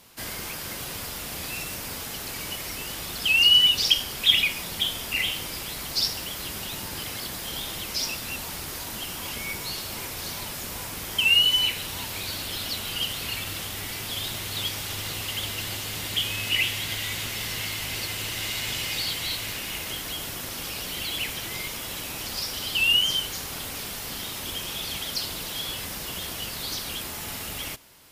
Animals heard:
Blue-naped Mousebird, Common Bulbul, White-crested Turaco